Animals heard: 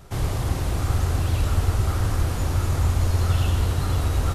American Crow, Red-eyed Vireo